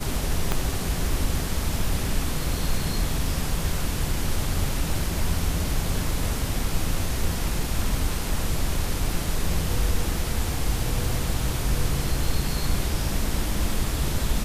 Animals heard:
Black-throated Green Warbler, Ovenbird